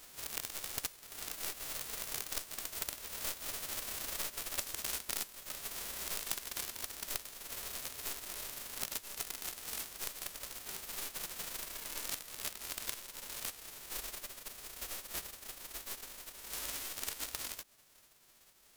Peeling Cooked Egg
Peeling a cooked egg for breakfast.
Recorded with Zoom H2. Edited with Audacity.
breakfast, cooking, eating, egg, food, kitchen, peeling, preparation